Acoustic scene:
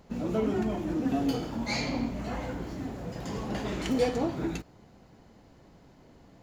restaurant